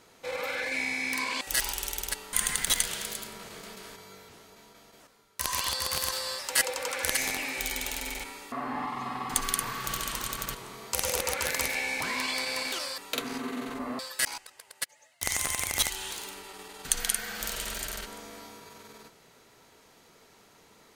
Mechanism Glitch Sequence
movement, sci-fi, noise, motor, sfx, industrial, engine, soundeffect, effect, ambience, metal, factory, mechanism, sound-design, robot, glitch, android, futuristic, mechanical, transformers, SciFi, industry, space, creature, machine, drone, future, fx, electric, mecha